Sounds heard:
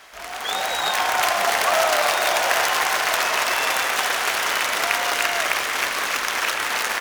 applause, human group actions